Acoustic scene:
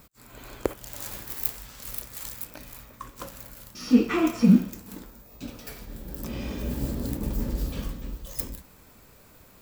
elevator